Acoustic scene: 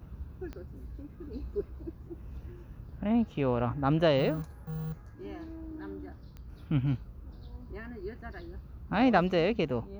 park